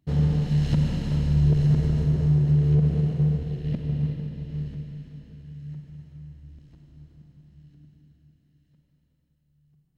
Somethings Coming - Atmosphere - by Dom Almond
Dark Tense Music Atmposphere
dark, game, movie, music, pads, tense